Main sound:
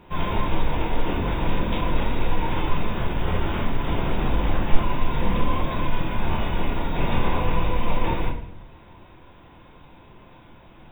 mosquito